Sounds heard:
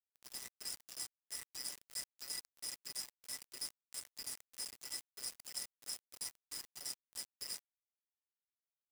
bell